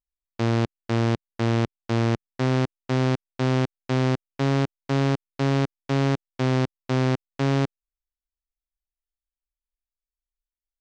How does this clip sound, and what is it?
Dance Bass
I hope this is usable.
FL Studio 12 -> Harmor -> Default.
Tempo: 120bpm.
bass, dance, electro, electronic, harmor, loop, synth